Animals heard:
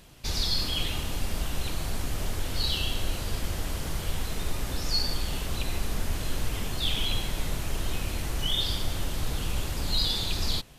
American Robin, Blue-headed Vireo, Ovenbird